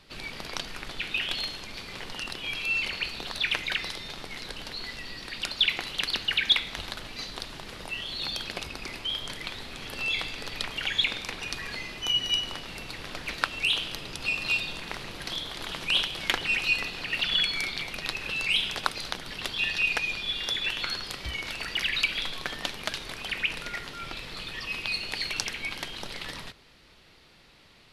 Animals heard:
Apapane, Hawaii Amakihi, Iiwi, Omao